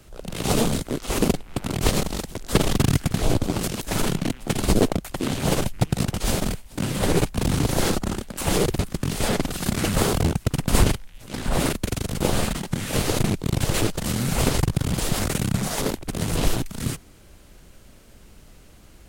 fotsteg på hård snö 10
Footsteps in hard snow. Recorded with Zoom H4.
footsteps, snow